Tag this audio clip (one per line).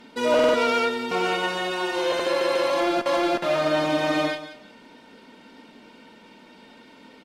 classic
slice